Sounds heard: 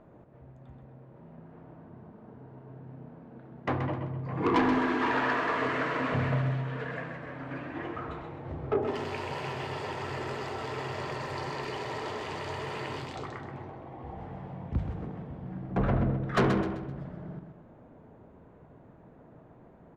door open close, running water, toilet flushing